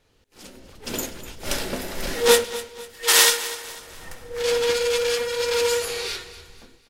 Metal squeaking chair
The sound of a metal chair/ short steps screeching around the ground. I leaned my weight on it and pushed down and forwards to get a good loud friction sound as the metal wheels scraped against concrete.